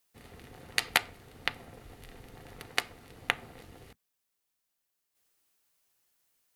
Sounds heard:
crackle